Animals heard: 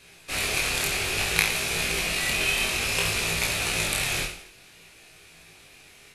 Wood Thrush